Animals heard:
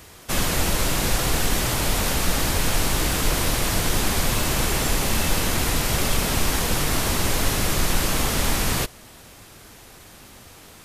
Red-breasted Nuthatch